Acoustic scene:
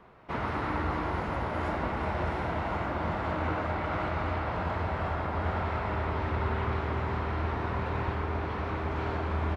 street